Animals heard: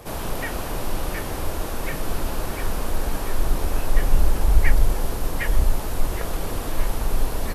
Erckel's Francolin